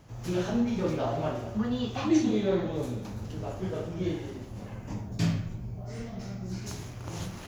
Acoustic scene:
elevator